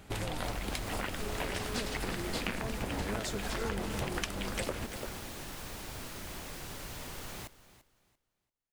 Break check at a station, echoey announcements in Russian. Yerofey Pavlovich station
On platform. Train break check, metal-on-metal. Mallets hitting train parts. Bright cling sounds and mellow klongs. Echoey announcements. Someone asks if I'm Russian. Recorded with Tascam DR-40.
bright, field-recording